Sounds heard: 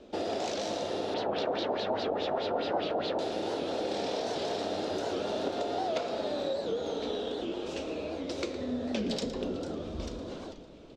door open close, footsteps, vacuum cleaner